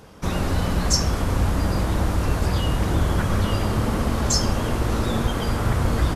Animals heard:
Rufous-capped Warbler